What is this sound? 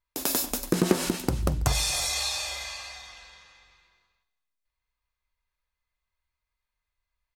dnb drumloop end 2bars 160bpm
DnB acoustic drumfill/ending, 2 bars at 160bpm.
Originally played/recorded in 140bpm with one mic only (Rode NT1A)
Processed to give it a trashy and agressive vibe.
drumloop, n, 160bpm, drums, drum-loop, dnb, groove, rhythm, breakbeat, drum, break, drumgroove, bass, beat, loop